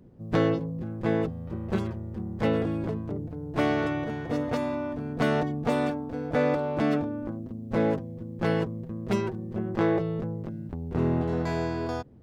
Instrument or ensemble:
acoustic guitar